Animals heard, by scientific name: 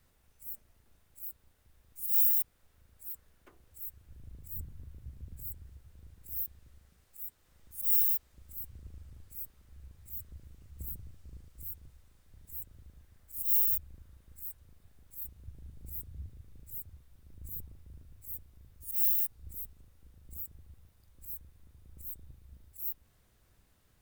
Eupholidoptera forcipata